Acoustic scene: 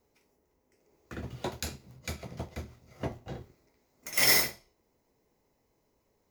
kitchen